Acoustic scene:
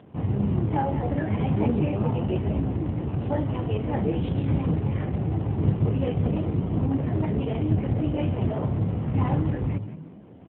subway